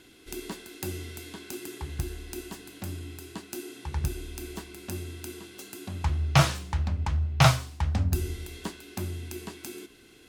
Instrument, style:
drum kit, latin